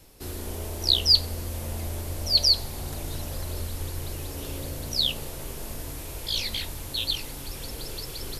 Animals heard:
Eurasian Skylark, Hawaii Amakihi